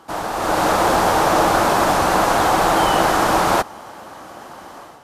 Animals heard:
Hermit Thrush